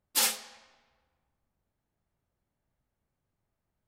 One of a pack of sounds, recorded in an abandoned industrial complex.
Recorded with a Zoom H2.
city, clean, field-recording, high-quality, industrial, metal, metallic, percussion, percussive, urban